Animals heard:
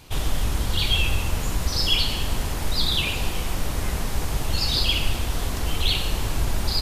Red-eyed Vireo